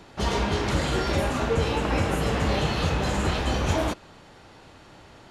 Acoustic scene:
cafe